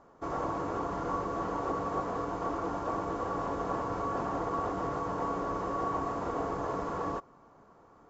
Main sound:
pump